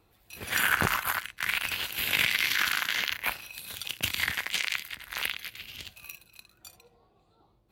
Frosty Crack
Crunching/ Grinding cereal in the palm of my hand onto a plate. Raw audio, no edits. May be background noise.
cereal, cornflake, crack, crush, field-recording, foley, grind, no-edit, raw-audio